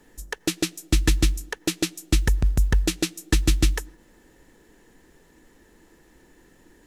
100bpm 2 measures 3
A 100 BPM, 2 measure electronic drum beat done with the Native Instruments Battery plugin
100BPM, drumbeat